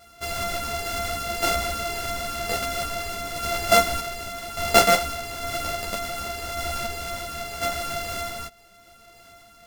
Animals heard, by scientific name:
Boana bischoffi